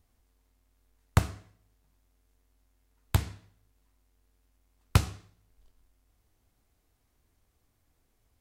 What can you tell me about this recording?
ball bouncing on tiled floor
ball, bouncing